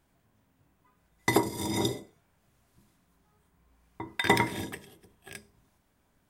Pots 5-shoved dry
Set of 5 crockery planter pots shoved along cement. Dry recording. Foley uses.
dry, garden, crockery, foley, pots, crash